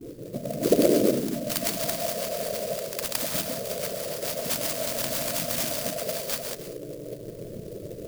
Paper towel crunching
Recorded at a coffee shop in Louisville, CO with an iPhone 5 (as a voice memo), edited in Audacity
towel, crunch, paper, foley